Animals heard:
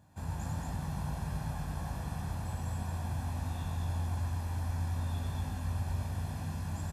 Black-capped Chickadee, Blue Jay